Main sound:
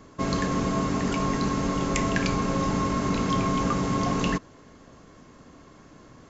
pump